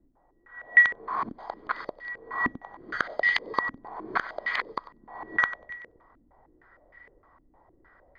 LE LOUVIER Lorine 2015 2016 Spoon
This sound is based on a recording sound from a spoon hitting a cup and a table. First, I duplicate this sound and I desynchronised the two sounds. The second begins 2 sec later. I repeat the first track once. I duplicate again the first track, this third one begins at 8 sec. I invert the sense of all the tracks except the last sound. Then I changed the low-pitched to -15db and the high-pitched to 6db. I amplify to 1.3 db.
Typologie:
V’’.
Morphologie:
1) Masse : groupe nodal.
2) Timbre harmonique: acide.
3) Grain: lisse.
4) Allure: pas de vibrato.
5) Dynamique: l’attaque est abrupte.
6) Profil mélodique: Variation serpentine.
7) Profil de masse: site.
cup, music, rhythm, spoon